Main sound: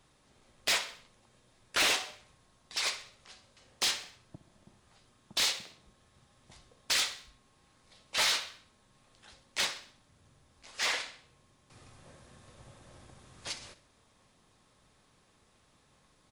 footsteps